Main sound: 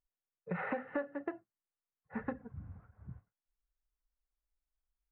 laughter